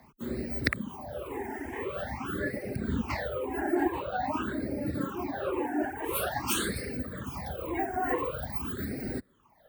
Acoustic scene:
cafe